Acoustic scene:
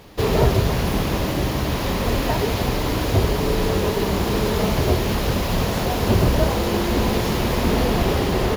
bus